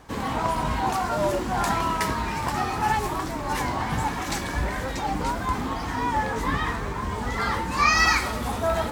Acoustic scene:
park